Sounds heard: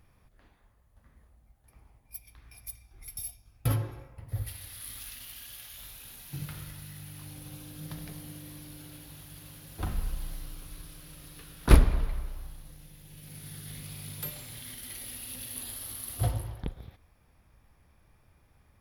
cutlery dishes, footsteps, microwave, running water, window open close